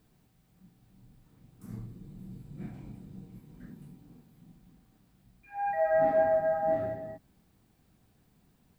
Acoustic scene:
elevator